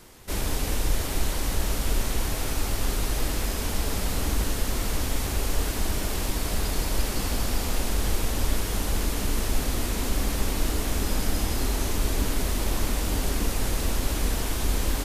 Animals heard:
Black-throated Green Warbler, Yellow-rumped Warbler